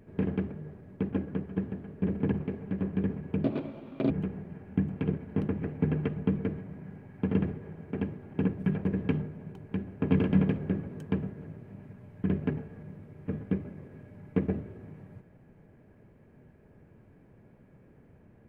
Recording of fireworks, which can be used as the base for creating a gunfire, mortar, explosion sound effect.
firecrackers, years, bomb, new, mortar, explosion, fireworks